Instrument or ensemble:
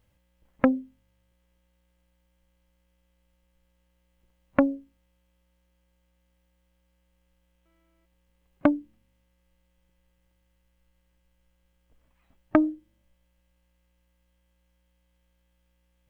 electric guitar